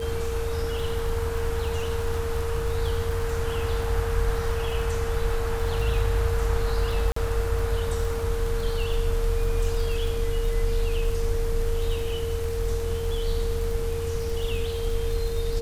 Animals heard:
Eastern Chipmunk, Hermit Thrush, Red-eyed Vireo